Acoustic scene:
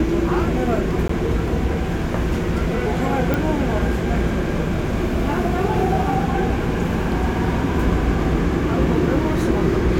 subway